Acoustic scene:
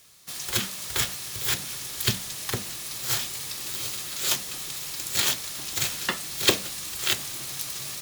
kitchen